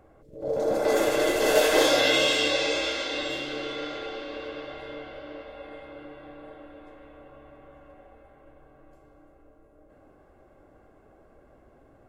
Cymbal Swish Short
A cymbal swell or roll with faster attack. Medium-sized zildjian cymbal (exact type unknown).
attack, cymbal, roll, short, swell